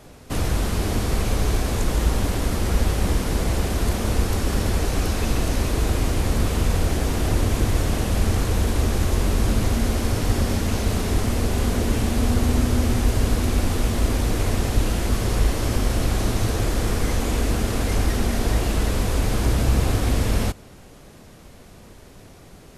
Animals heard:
Great Crested Flycatcher